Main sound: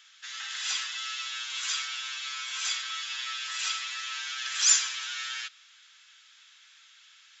slide rail